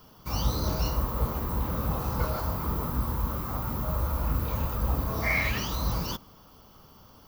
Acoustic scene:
park